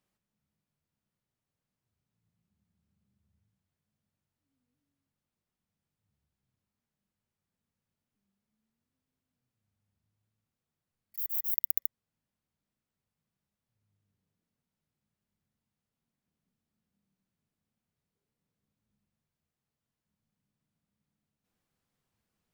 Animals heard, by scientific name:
Platycleis escalerai